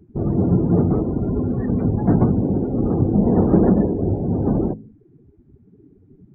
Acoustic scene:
subway